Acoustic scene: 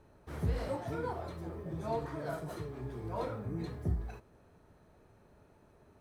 cafe